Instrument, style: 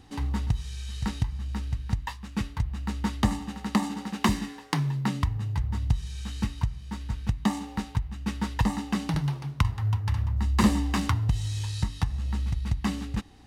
drum kit, latin